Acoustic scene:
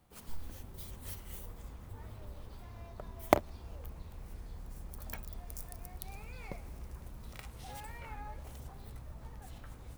park